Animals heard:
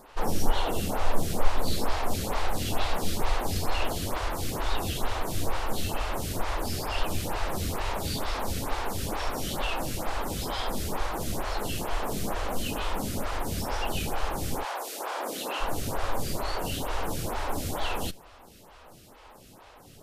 Red-eyed Vireo